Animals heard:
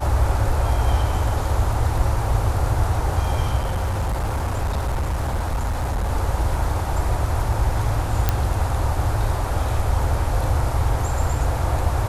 Black-capped Chickadee